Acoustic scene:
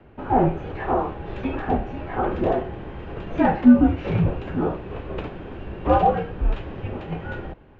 subway